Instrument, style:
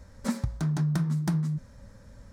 drum kit, afrocuban